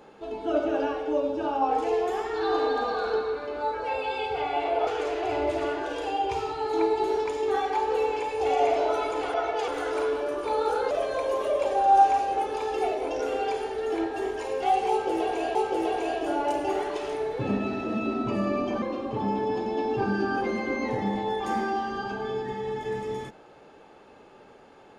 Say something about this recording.
BR 046-1 VN HanoiTheater
Traditional Vietnamese theatre and music, recorded near Hoan Kiem Lake, in Hanoi.
Recorded in October 2008, with a Boss Micro BR.